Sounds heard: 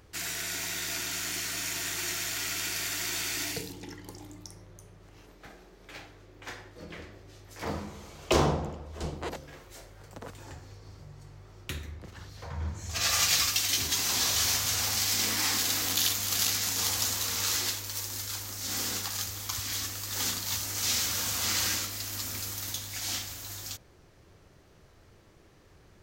door open close, footsteps, running water